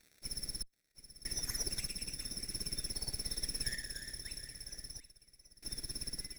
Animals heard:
African Bare-eyed Thrush, Slate-colored Boubou